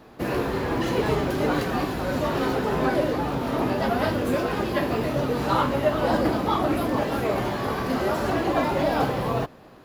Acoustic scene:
restaurant